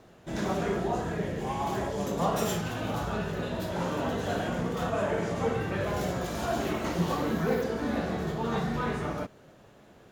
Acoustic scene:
restaurant